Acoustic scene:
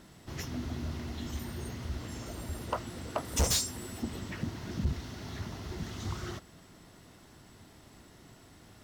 bus